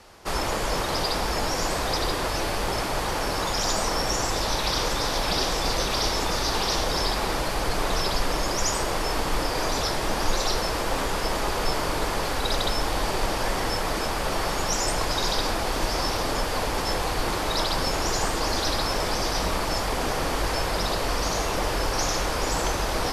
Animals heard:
Cabanis's Wren